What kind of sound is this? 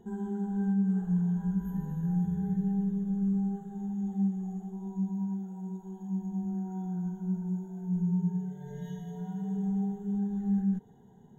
It's remarkable that there is still such a interest in Star Trek and similar stuff. So, I make some Space sounds up and then as long as there are downloads. This clip illustrates the coming and going of a military romulan space-ship, a small surveilance craft, only 110 meters long.